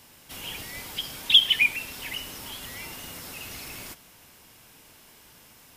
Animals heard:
Common Bulbul